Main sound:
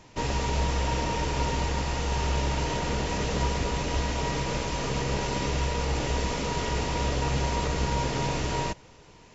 fan